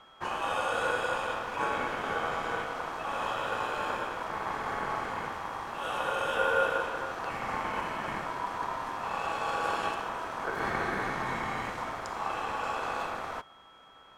Killer Breathing 2
Breathing, Creepy, Horror